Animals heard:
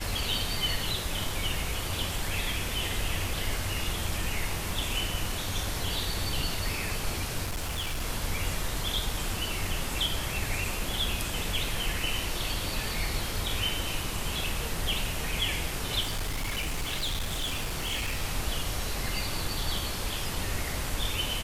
American Robin, Hermit Warbler